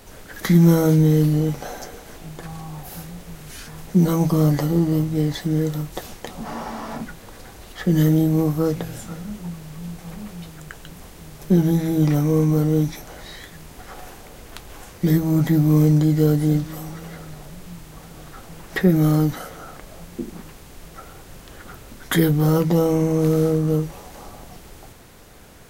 20070918 143246 IndiaZanskarThonde GrandFatherRecitingSutras
Field recording at the family house near Thonde Zanskar, India. Recorded by Sony PCM-D1.